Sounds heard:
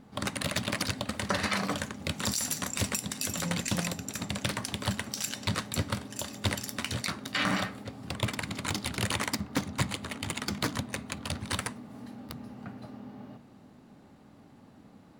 keyboard typing, keychain, phone ringing